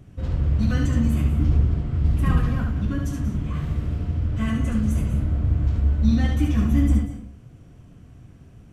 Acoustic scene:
bus